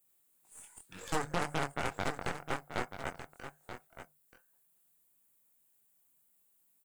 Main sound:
laughter